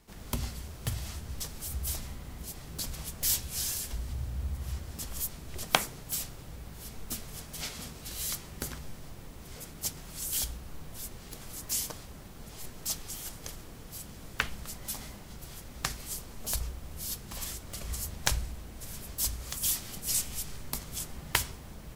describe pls
ceramic 01b barefeet shuffle tap
Shuffling on ceramic tiles: bare feet. Recorded with a ZOOM H2 in a bathroom of a house, normalized with Audacity.
footsteps, footstep, steps